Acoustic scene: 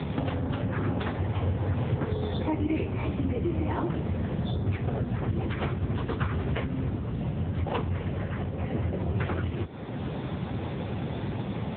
bus